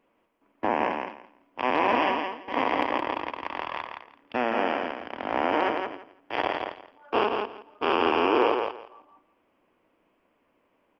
thunder fartings in a row
thunder, fart